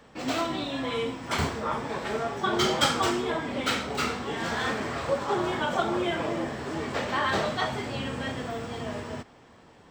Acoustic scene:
cafe